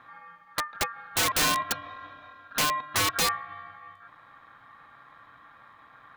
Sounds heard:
electric guitar, guitar, plucked string instrument, musical instrument, music